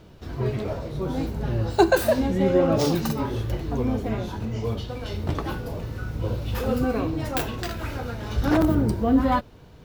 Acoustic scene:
restaurant